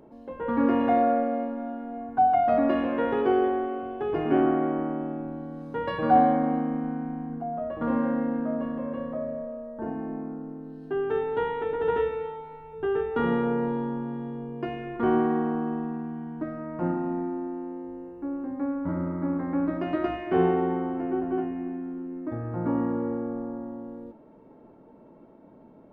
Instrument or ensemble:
solo piano